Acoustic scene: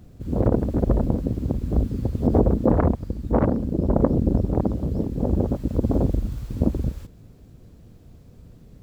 park